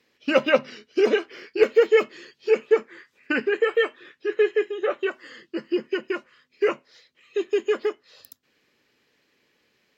Goofy Laugh 2
Another goofy male laugh.
cartoon, comedy, funny, goofy, laugh, male